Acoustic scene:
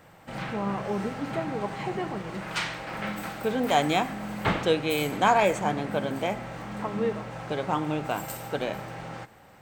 cafe